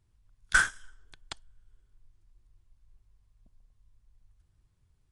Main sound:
bell